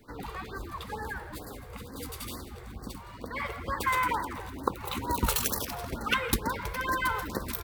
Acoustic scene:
park